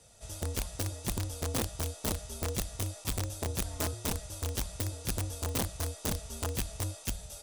Loopy Sound Effect Jam
Nice sound to use it as loops and ringtones.
funky, jam